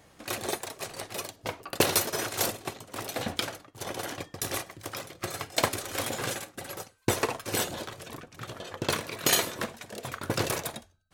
Utensils drawer - rummaging and searching.